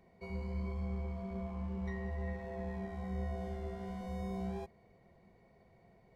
track 1 - ambient wasteland - cut 2
Original composition. Created using Ableton Live + Audacity. A rough cut of an ambient track for a video game.